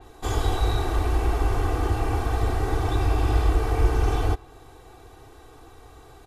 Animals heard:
Red-winged Blackbird